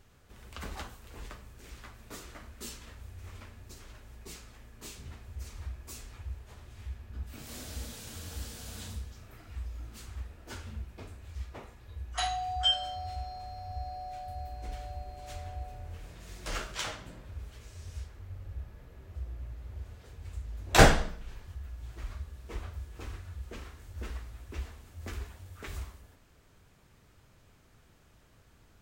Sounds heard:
bell ringing, door open close, footsteps, running water